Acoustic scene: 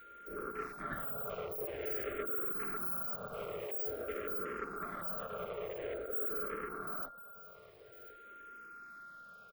bus